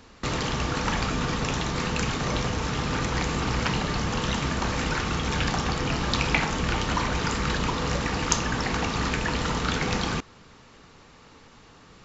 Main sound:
pump